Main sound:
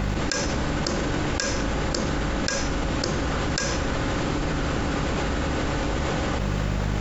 valve